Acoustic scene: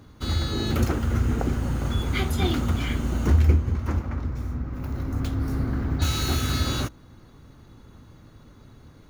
bus